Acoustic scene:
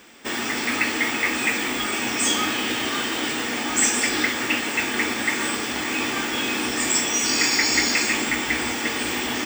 park